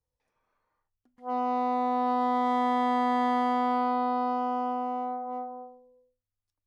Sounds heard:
wind instrument and woodwind instrument, musical instrument, music